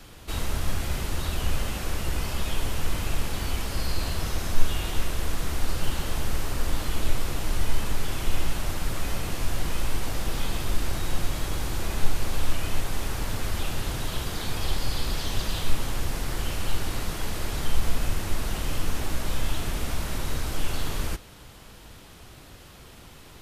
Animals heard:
Black-throated Blue Warbler, Ovenbird, Red-breasted Nuthatch, Red-eyed Vireo